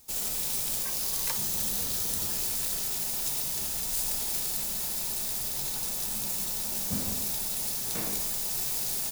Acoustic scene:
restaurant